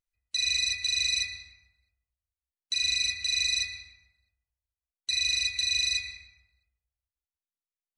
Telephone Ringing (Digital)
A digital telephone ringing